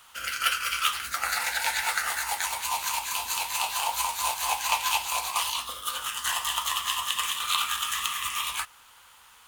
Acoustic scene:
restroom